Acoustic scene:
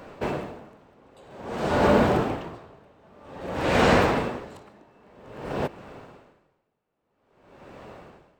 crowded indoor